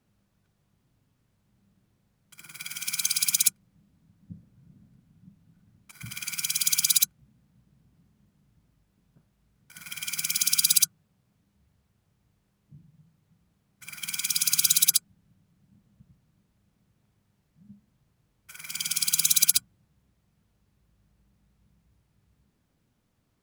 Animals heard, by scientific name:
Chorthippus apicalis